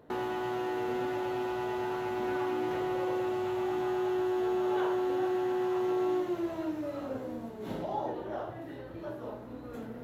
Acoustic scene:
cafe